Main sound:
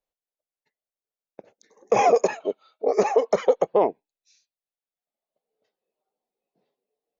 cough